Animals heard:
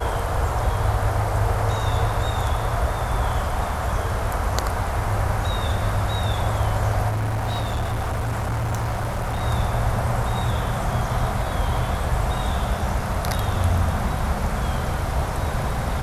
Blue Jay